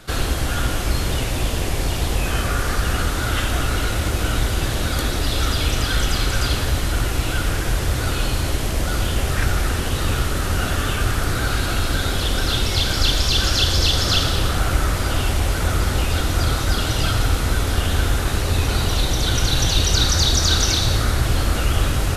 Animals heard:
American Crow, Ovenbird, Red-eyed Vireo